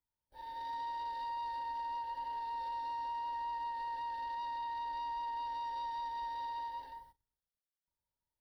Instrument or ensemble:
violin